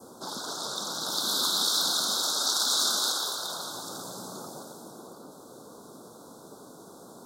water baltic sea waves heavy frequent close perspective mono
This sound effect was recorded with high quality sound equipment and comes from a sound library called Baltic Sea which is pack of 56 high quality audio files with a total length of 153 minutes. In this library you'll find various ambients recorded on the shores of the Baltic Sea.
baltic, atmosphere, waves, heavy, splashes, whoosh, sea, noise, watery, ambient, wave, atmo, location, swell, water, ambience, splash, soundscape